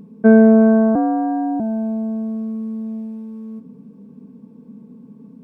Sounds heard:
acoustic guitar, guitar, plucked string instrument, musical instrument, music